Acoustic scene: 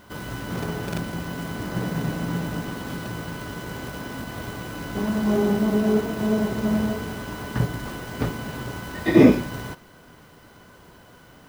elevator